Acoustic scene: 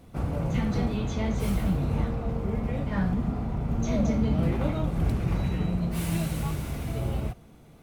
bus